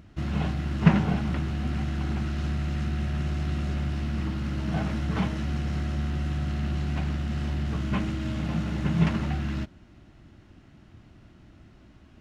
A stereo field-recording of a steel tracked 6 ton excavator digging stony ground. Rode NT-4 > Fel battery pre-amp > Zoom H2 line-in.
digger, tracks, machinery, xy, excavator, diesel, digging, excavating, field-recording